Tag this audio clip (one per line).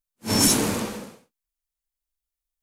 Dagger
Magic
Spell
Swing
Swish
Sword
Wind
Wizard